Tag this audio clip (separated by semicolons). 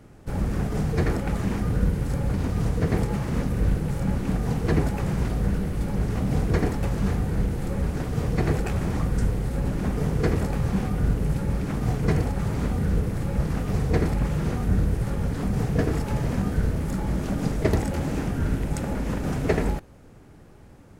dishwasher; machine; washer; washing